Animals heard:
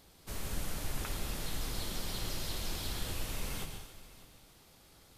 Ovenbird